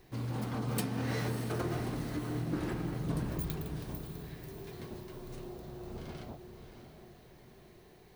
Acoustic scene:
elevator